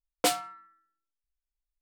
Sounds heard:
snare drum, drum, percussion, musical instrument, music